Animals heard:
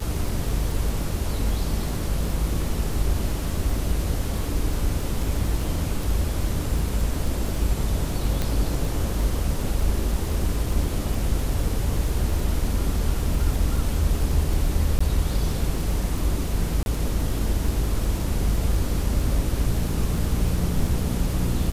Golden-crowned Kinglet, Magnolia Warbler